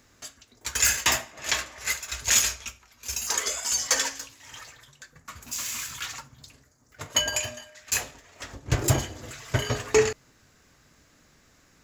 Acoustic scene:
kitchen